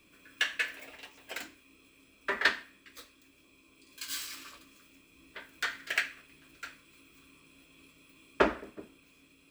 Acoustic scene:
kitchen